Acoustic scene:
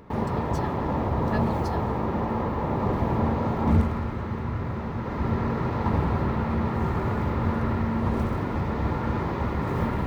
car